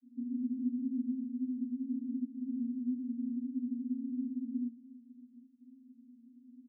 recording of a propane torch.
it puts out some propane, lights, and shuts off